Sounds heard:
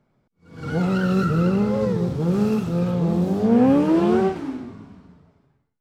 motorcycle, motor vehicle (road), vehicle